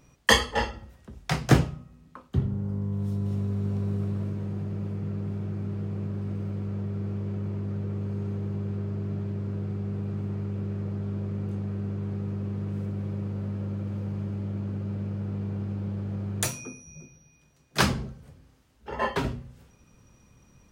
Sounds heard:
cutlery dishes, microwave